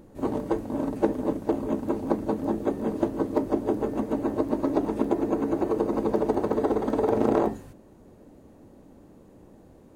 puodel letai 2
tea mug spinning
mug, spinning, tea